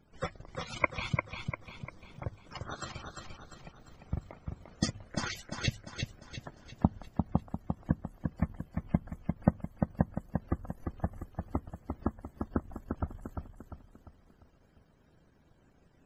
soil 16b trekkingshoes shuffle tap
Shuffling on soil: trekking shoes. Recorded with a ZOOM H2 in a basement of a house: a wooden container placed on a carpet filled with soil. Normalized with Audacity.
walk, step, walking, steps, footstep, footsteps